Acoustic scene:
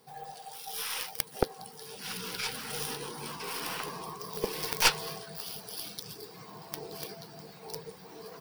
elevator